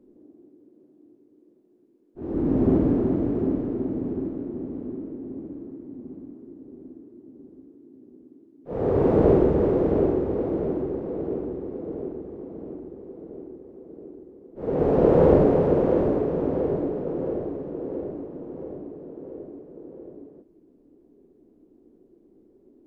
Whoosh Epic
This sound reminds me of a Radiohead - Kid A sound effect. Could be used for some whoosh, or desolate planet.
woosh, radiohead, wind, breeze, swoosh, air, epic, planet, space, kid, a, desolate, whoosh, desert, swish, sound, mars, blowing